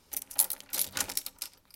Lock the door (2)
Locking a door with a key. Recorded with a Zoom H2n.
close, closing, door, key, lock, locking, shut, unlock